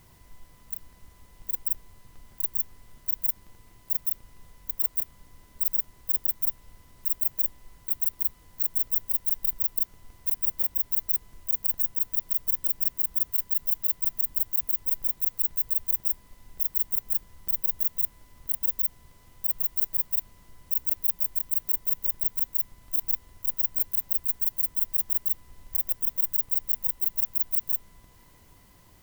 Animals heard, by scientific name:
Sepiana sepium